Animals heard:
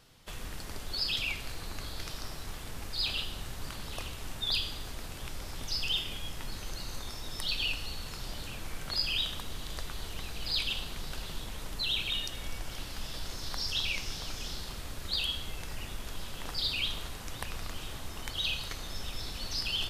Black-throated Blue Warbler, Indigo Bunting, Ovenbird, Red-eyed Vireo, Wood Thrush